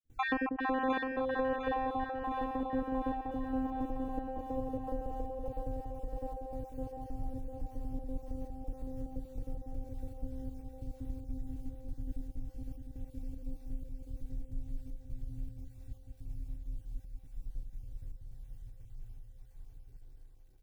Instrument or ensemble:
grand piano